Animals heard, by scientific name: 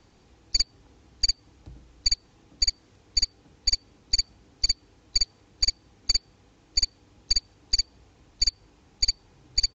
Acheta domesticus